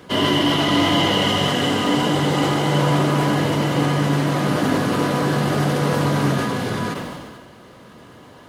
A train arriving at its station.
Have a great day!